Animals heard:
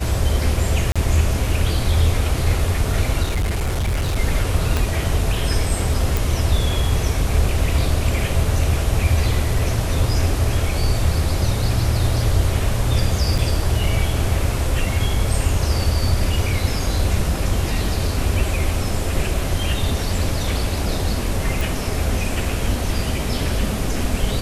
Gray Catbird